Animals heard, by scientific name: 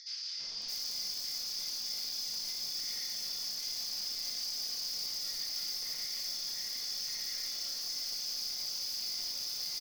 Boana albopunctata